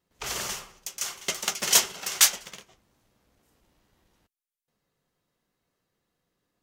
Raw recording of aluminum cans being thrown at a tin heating duct. Mostly high-band sounds. Some occasional banging on a plastic bucket for bass.
252basics, bang, can, collapse, crash, fall, steel